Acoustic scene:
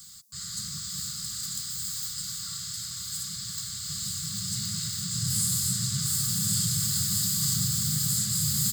subway